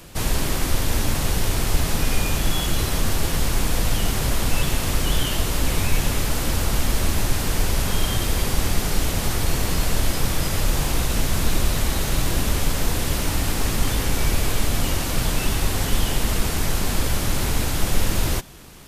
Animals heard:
American Robin, Hermit Thrush